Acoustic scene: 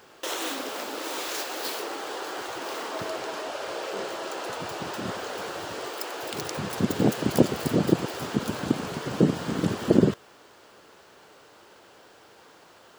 residential area